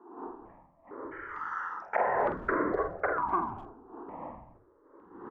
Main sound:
cough